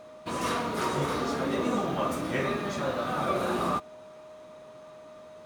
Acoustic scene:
crowded indoor